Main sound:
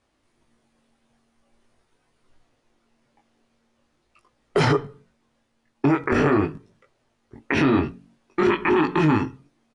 throat clearing